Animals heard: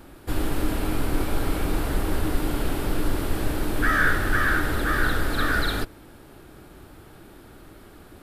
American Crow, Ovenbird